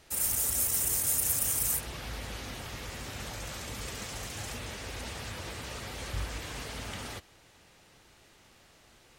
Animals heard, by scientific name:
Gomphocerippus rufus